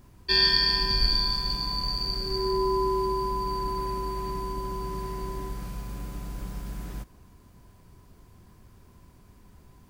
Heatsink Large - 08 - Audio - Audio 08
Various samples of a large and small heatsink being hit. Some computer noise and appended silences (due to a batch export).